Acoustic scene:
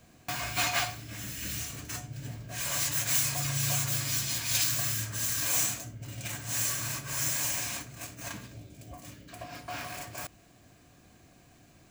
kitchen